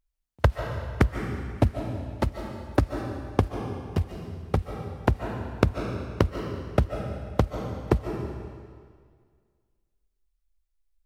Beating Pillow Backed by Wooden Panel with Closed Fist
Recording of me beating a pillow backed by a wooden panel with a closed fist, as though someone is beating their chest.
Mid frequency fabric rustle, low-mid frequency and bass thuds.
Recorded with an Aston Origin condenser microphone.
Corrective Eq performed.
thudding, beating, panelling, panel